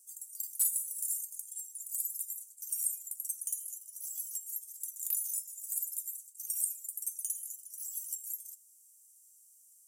Glass shard tinkle texture
A seamlessly looping, composited edit of me pouring small glass fragments on to a pile of shattered glass. The sound is composed of 11 copies of the same recording, each with unique panning, volume, start offset and attack transient shaping.
This sound should be good for pretty much any sound design use where you need to layer in a sustained tinkling / jingling texture. It will work neat for "coin drop" type sounds for video game use, if you cut out small segments and apply envelope shaping to those. Or just treat the entire sound with a massive reverb for some "Crystal Cave" vibes :)
If you find some use for this sound in your project, I would love to check it out. Please leave link to yours in the comments! <3
coin, glass, texture